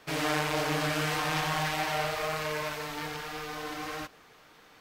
15Y08M20-Drone Take Off 01
A quadcopter-style drone takes off, and hovers at a distance.
Swarm, Drone, Bee, Propelllers